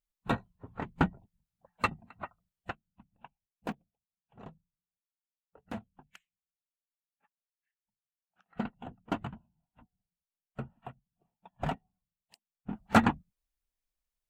Store Cans Clunking
ambience, can, checkout, clink, clunk, cooling, crinkle, food, produce, store